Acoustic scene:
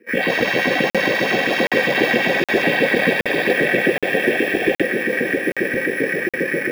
subway